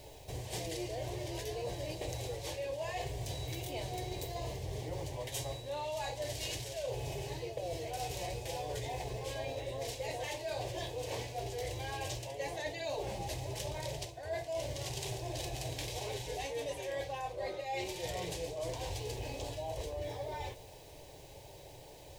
Soundscape of a fast food restaurant. Recorded at a McDonald's at lunchtime, in Louisville, KY.